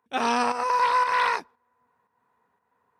cell scream4
short weird scream for processing "AAh"